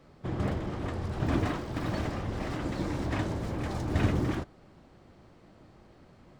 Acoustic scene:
bus